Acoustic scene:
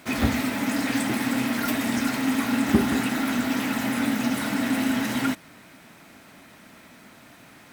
kitchen